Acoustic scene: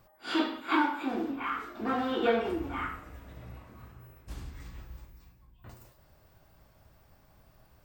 elevator